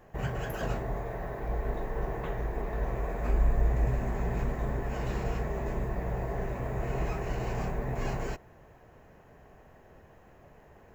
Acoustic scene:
elevator